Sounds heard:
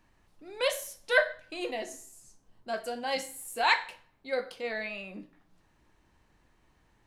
female speech and woman speaking, yell, speech, human voice, shout